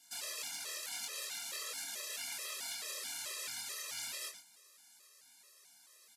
Heavy Rain w/ Cars
A short clip I recorded with a Samsung R10 camcorder. I opened a window and placed the camera on my window ledge during a pretty heavy rain fall, includes cars going past.
torrential-rain, shower, cars-going-past, field-recording, rain, heavy